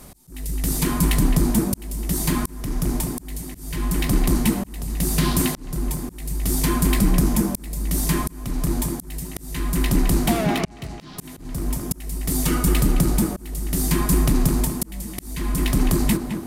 Club Handover
The handover happens in an old warehouse in Vienna.
Operation "Pod zemí" was a success;
none of the partygoers saw the package.
This track uses the following vocal samples:
Although, I'm always interested in hearing new projects using this sample!
bass, beat, club, dance, drum, drum-n-bass, electro, fragment, handover, heavy, industrial, loop, music, techno, underground, warehouse